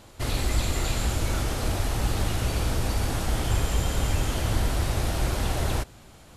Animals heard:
Black-capped Chickadee, Northern Cardinal